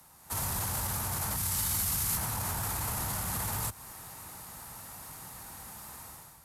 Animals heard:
Gray Catbird